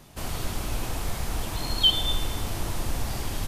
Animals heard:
Wood Thrush